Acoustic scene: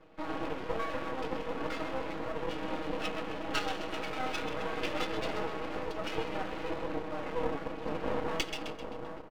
restaurant